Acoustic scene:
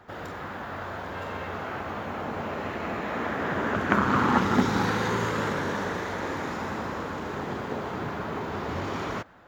street